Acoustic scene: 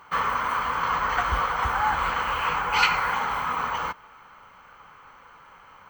park